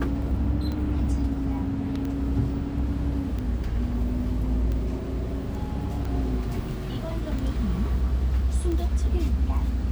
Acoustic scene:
bus